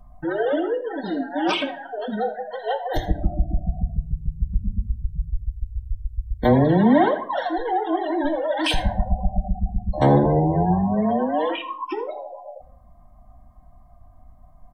Wire-o-tron3
Some noises made by stretching 25 ft of steel wire between two chairs and striking, scraping, etc.
alien, cartoon, effects, fx, laser, sound-effects, sound-fx, space, star-trek